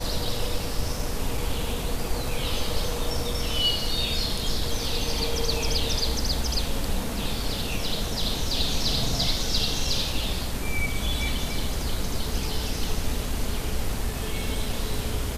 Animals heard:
Black-throated Blue Warbler, Chestnut-sided Warbler, Eastern Wood pewee, Hermit Thrush, Indigo Bunting, Ovenbird, Red-eyed Vireo, Wood Thrush